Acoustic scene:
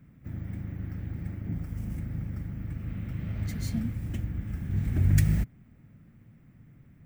car